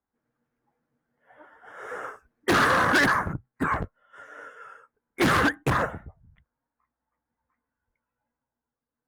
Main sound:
cough